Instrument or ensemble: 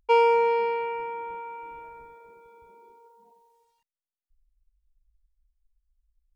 harpsichord